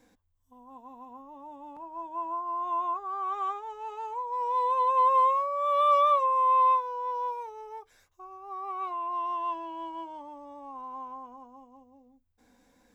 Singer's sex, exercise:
male, scales